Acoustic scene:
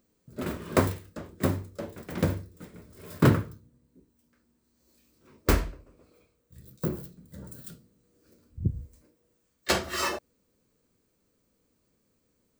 kitchen